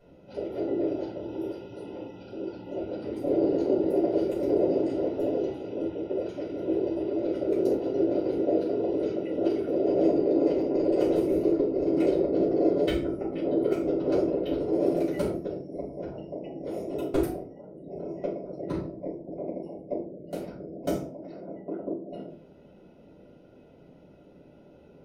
New coffee machine, new sound recording.
Recorded from a filter coffee machine, the kind with a jug/ carafe.